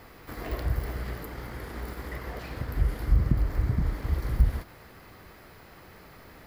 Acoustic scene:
residential area